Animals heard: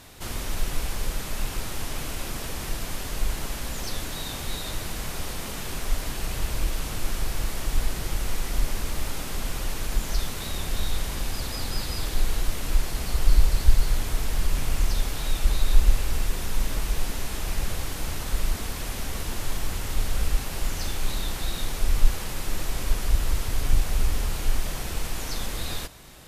Mountain Chickadee, Yellow-rumped Warbler